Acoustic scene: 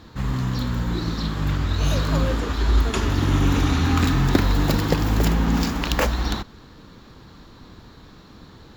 street